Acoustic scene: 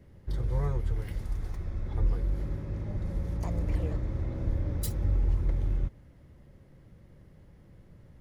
car